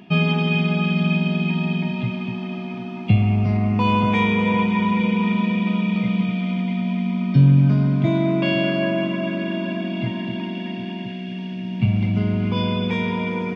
Soundscape - Dust - Ambient Guitar
Soundtrack, Synth, Background, Electric-Guitar, Acoustic, Calm, Moody, Music, Melancholic, Acoustic-Guitar, Synthesizer, Film, Atmosphere, Cinematic, Electric, Drone, Guitar, Minimal, Mood, Dramatic, Movie, Chill, Texture, Soundscape, Ambient, Pad, Instrumental, Melody, Slow, Loop